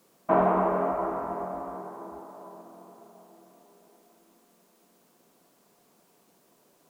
Sample made in april 2018, during participatory art workshops of field-recording and sound design at La Passerelle library Le Trait d'Union youth center, France.
Sample 1
Cash register with multiple delays.
Sample 2
Piece on drum with slow audio.
Sample 3
Ride cymbal with reverb.
Sample 4
Torn paper with bitcrushing.
Sample 5
Trash bin percussion with reverb.
Sample 6
Quantized trash bin rythm.
Sample 7
Percussion on metal and shimmer
Landscape 1
Morning view from the banks of the Saone, around Trévoux bridge, France.
Landscape 2
Afternoon carnival scene in Reyrieux, France.
cinematic, reverb, percs, processed